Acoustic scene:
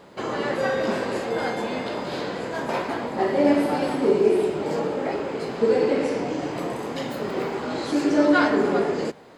crowded indoor